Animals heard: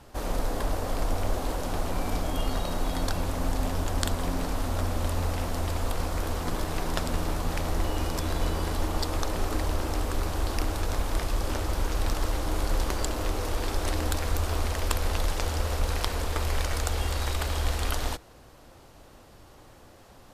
Hermit Thrush